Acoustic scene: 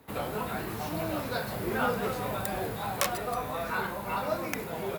restaurant